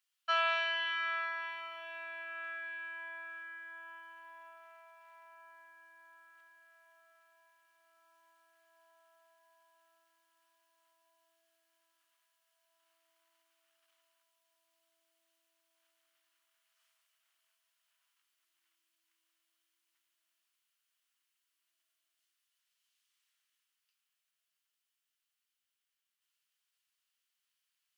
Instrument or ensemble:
grand piano